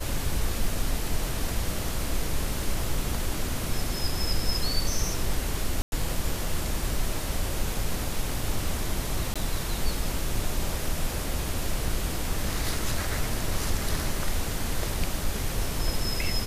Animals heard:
Black-throated Green Warbler, Yellow-rumped Warbler